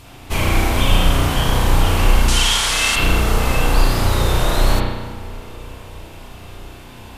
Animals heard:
Blue Jay, Eastern Wood pewee, Red-breasted Nuthatch, Scarlet Tanager